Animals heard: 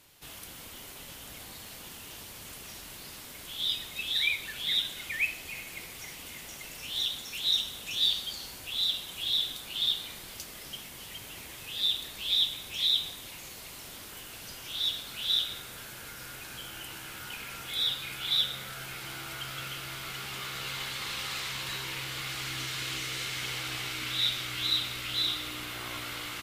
Black-collared Apalis